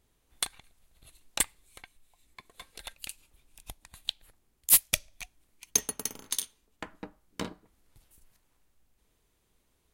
Beer Opening
Opening a beer bottle
beer, beer-opener, bottle, bottle-cap, bottle-opener